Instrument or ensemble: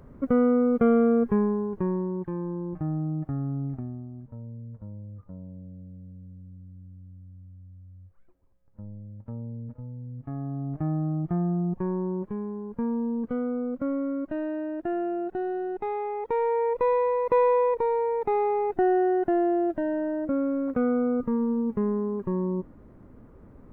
electric guitar